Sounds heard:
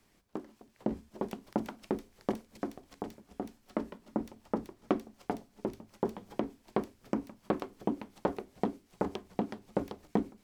run